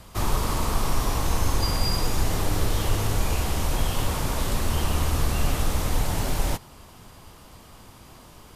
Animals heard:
Black-throated Green Warbler, Scarlet Tanager